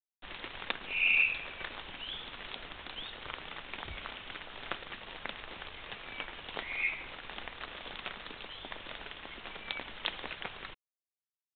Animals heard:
Apapane, Iiwi, Omao